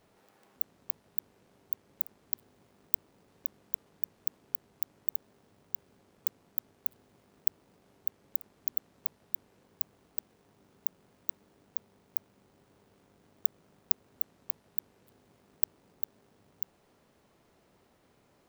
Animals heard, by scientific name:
Cyrtaspis scutata